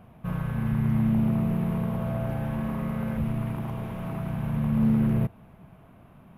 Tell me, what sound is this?
Scifi Synth Drone 207
From series of scifi effects and drones recorded live with Arturia Microbrute, Casio SK-1, Roland SP-404 and Boss SP-202. This set is inspired by my scifi story in progress, "The Movers"
noise, sampler, drone, casio, microbrute, arturia, synth, dronesound, sp404, sk1